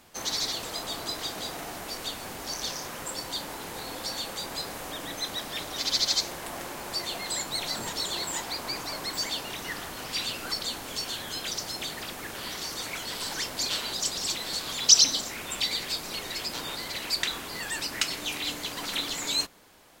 late morning in early autumn outside the village of sayda in the east german erzgebirge forest area.
birdsong, some frogs, forest noises and a distant highway can be heard.
recorded with a zoom h2, 90° dispersion.
athmo, atmo, birds, countryside, field, field-recording, frogs, nature, rural, woodland